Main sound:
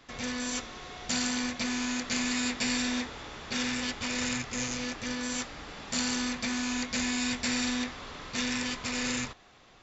slide rail